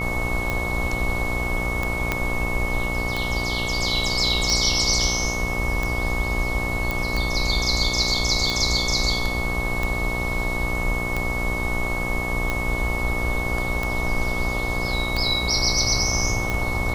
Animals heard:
Black-throated Blue Warbler, Chestnut-sided Warbler, Hermit Thrush, Mourning Warbler, Ovenbird, Pine Warbler